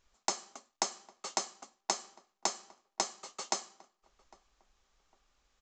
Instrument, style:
drum kit, hiphop